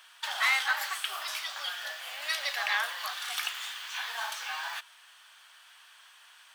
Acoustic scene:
restaurant